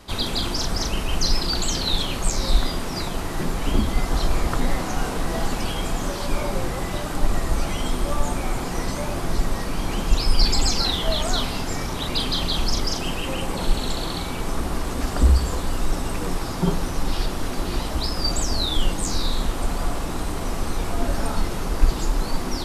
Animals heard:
House Wren, Rufous-collared Sparrow